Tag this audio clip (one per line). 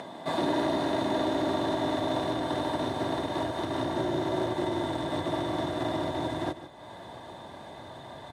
booting-up
bootup
computer
hard-drive
machine
mechanical
motor
operation